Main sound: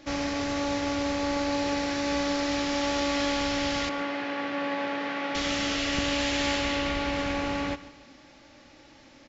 fan